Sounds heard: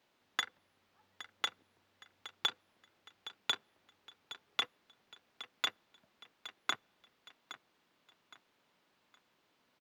hammer, tools